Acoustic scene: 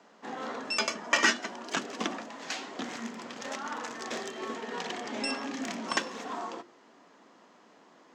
crowded indoor